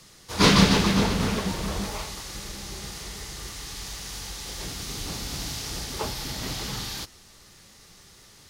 Steam Train 1
Steam train leaving Pickering Station, North Yorkshire, UK. Recording binaurally using a home-made set made from Primo EM-172 capsules into a Zoom H2.n recorder.
More information here: